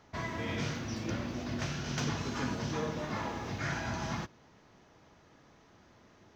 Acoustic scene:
crowded indoor